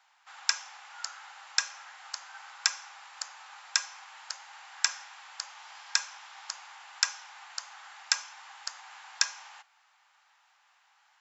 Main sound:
valve